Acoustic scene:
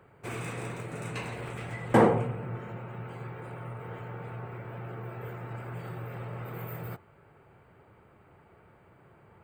elevator